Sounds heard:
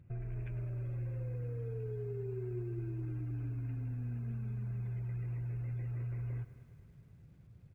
domestic sounds and home sounds